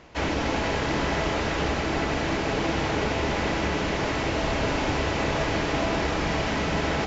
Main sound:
fan